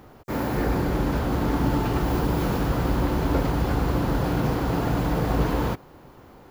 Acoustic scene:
subway station